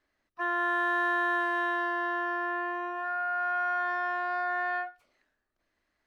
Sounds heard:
wind instrument and woodwind instrument, musical instrument, music